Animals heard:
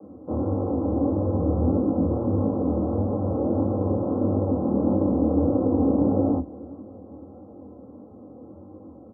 Eurasian Skylark, Hawaii Amakihi